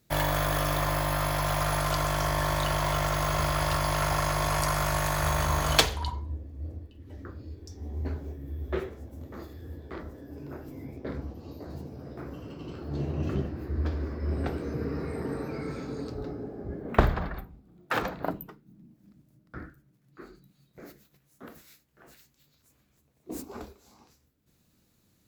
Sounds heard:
coffee machine, footsteps, window open close